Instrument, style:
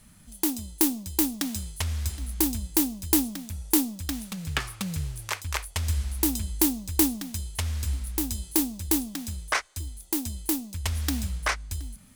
drum kit, afrocuban